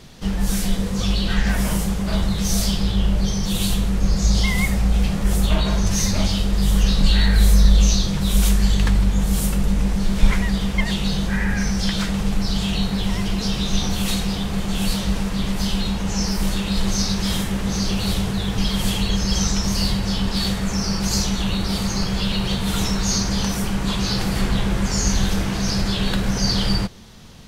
Tascam D60 with AT8022 stereo mic. Ambience bird sound with generator mysteriously humming in background; lake Kariba, if I remember correctly.
zambia, field-rcording, kariba, birds, engine, generator, africa, lake, ambience